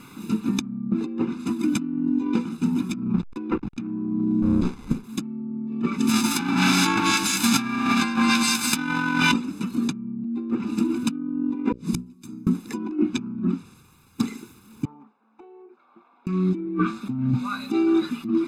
Uneek guitar experiments created by Andrew Thackray